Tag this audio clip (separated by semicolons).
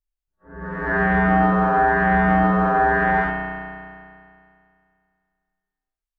field; magnetic; magnetic-field; scifi; synth; vintage